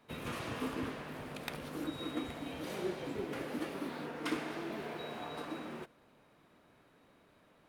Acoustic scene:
subway station